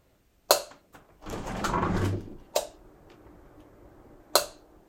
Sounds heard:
light switch, window open close